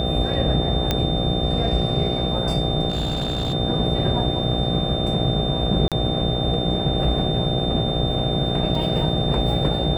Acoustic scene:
subway